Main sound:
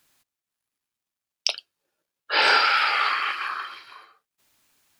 sigh